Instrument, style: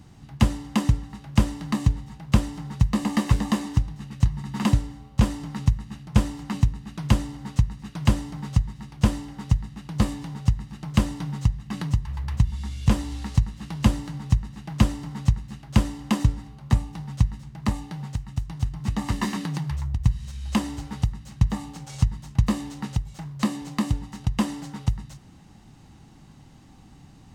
drum kit, rock